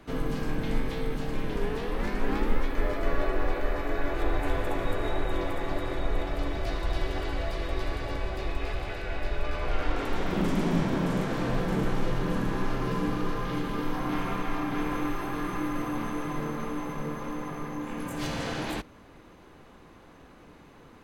A soundfx I created with Reaktor 5 in Ableton. Sci-Fi meditation for you, enjoy!
delay, fx, atmosphere, effect, future, soundesign, abstract, pad, experimental, deep, sci-fi, sfx, sound-design